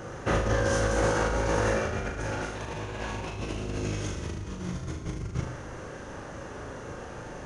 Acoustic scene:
residential area